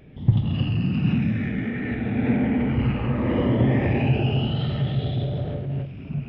FTZ GC 107 SS08
Intended for game creation: sounds of bigger and smaller spaceships and other noises very common in airless space.
How I made them:
Rubbing different things on different surfaces in front of 2 x AKG C1000S, then processing them with the free Kjearhus plugins and some guitaramp simulators.
Warp, Warpdrive, Phaser, Spaceship, Outer, Space, Game-Creation